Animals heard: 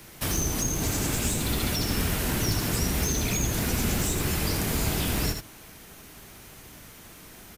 African Gray Flycatcher